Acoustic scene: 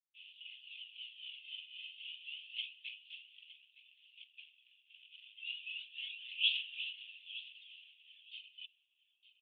cafe